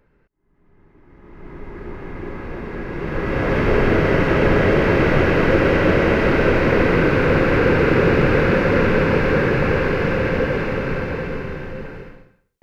Spooky Hum
Pad sound, very airy and tense.
aity, ambient, dark, dirge, noise, pad, soundscape, tension